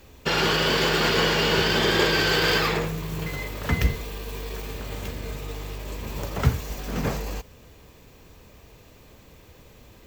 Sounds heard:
coffee machine, microwave, wardrobe drawer open close